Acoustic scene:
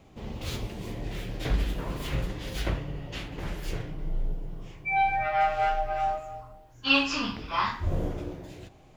elevator